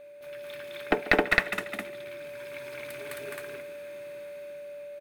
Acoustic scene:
kitchen